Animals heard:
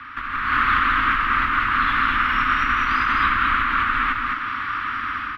Black-throated Green Warbler, Red-eyed Vireo